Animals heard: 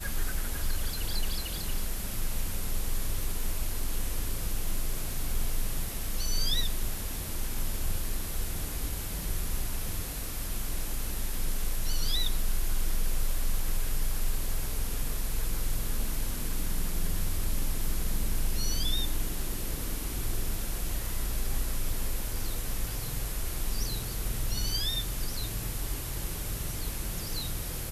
Erckel's Francolin, Hawaii Amakihi, Warbling White-eye